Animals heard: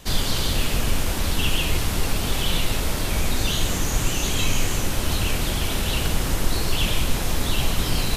Black-and-white Warbler, Black-throated Blue Warbler, Ovenbird, Red-eyed Vireo